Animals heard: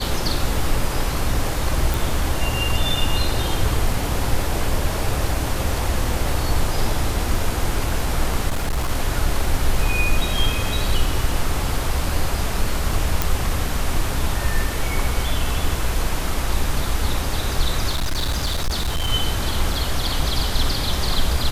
Hermit Thrush, Ovenbird